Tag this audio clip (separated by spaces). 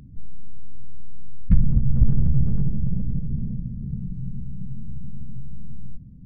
sound-effect loud Percussion horror Loop fx